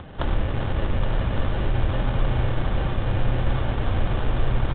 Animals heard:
Mourning Warbler